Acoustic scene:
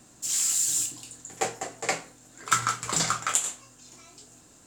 restroom